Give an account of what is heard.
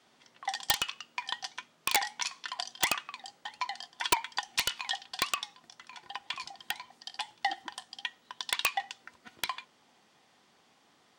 You guessed it, ice cubes in a plastic cup! Recorded with usb mic to laptop!
cup, plastic, ice, foley, cube